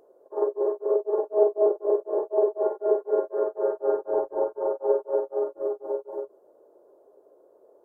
Patch #?? - I added some tromello to Organ B3. >> Part of a set of New Age synths, all made with AnologX Virtual Piano.
loop, new-age, sad, synth